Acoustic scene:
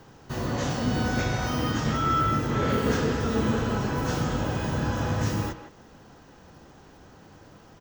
cafe